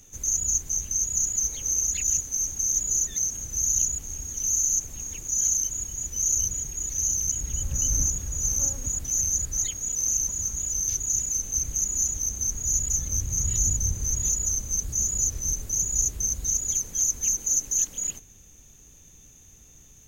Kamira Atmos
Kamira is a special place to Warlpiri people. This is a recording made one afternoon.
An MS stereo recording done with a sennheiser MKH416 paired with a MKH 30 into a Zoom H4n
nature, birds, soundscape, ambient, ambience, australian, Australia, australian-outback, ambiance, atmos, bird, atmosphere, field-recording, insects